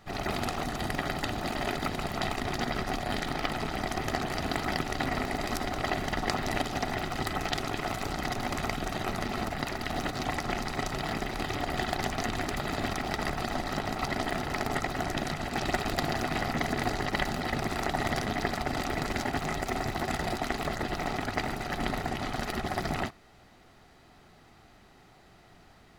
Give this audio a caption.
Close mic recording of boiling soup.